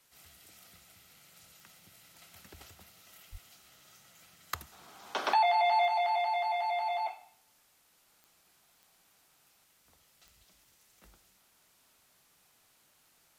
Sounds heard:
bell ringing, keyboard typing